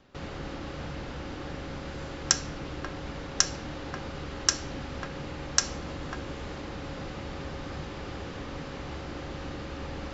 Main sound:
valve